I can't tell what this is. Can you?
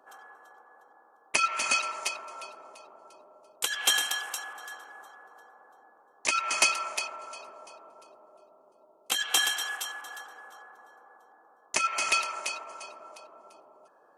Irregular Glass Clock
An interesting glassy clock-like noise with an irregular rhythm that gives off some seriously unnerving vibes
Made from hitting a lemonade bottle with a pair of fingernail clippers.